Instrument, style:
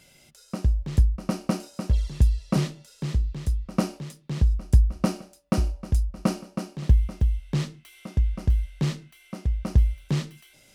drum kit, rock